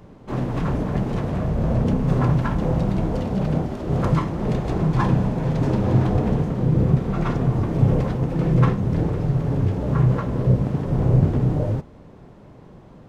Machine Steampunk Factory
Atmosphere, Movie, Artificial, Cinematic, Wind, Ambiance, Fiction, Unusual, Synthetic, Industrial, Science, Sci-Fi, Ambience, Ambient, Mechanical, Film, Noise, Weird, Strange, Steampunk, Crazy, Alien, Factory, machine, Machinery, Trains